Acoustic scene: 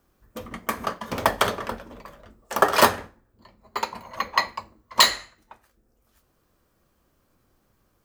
kitchen